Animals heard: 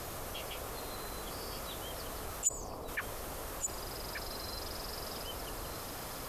American Robin, Dark-eyed Junco, White-crowned Sparrow